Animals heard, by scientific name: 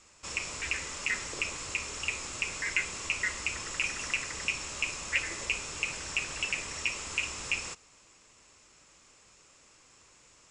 Boana bischoffi, Sphaenorhynchus surdus